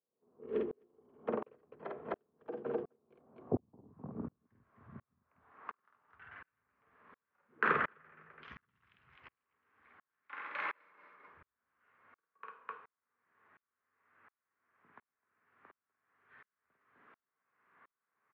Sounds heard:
door open close, keychain, light switch